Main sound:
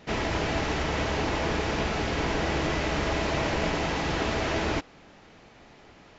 fan